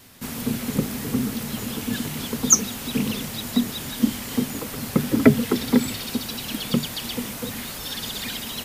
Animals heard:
Scarlet-chested Sunbird